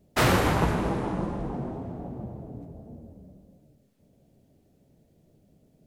This is a synthetic impulse response designed to sound somewhat like what you might hear in the woods. It could sound kind of scary if convolved against wolf or werewolf sounds. Without convolution, of course, it sounds more like a gun being fired maybe 50 feet away in the woods. Note that this is not a recording. It was created in Cool Edit Pro. I like it.
forest, scary, impulse-response